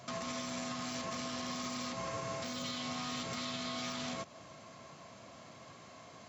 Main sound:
slide rail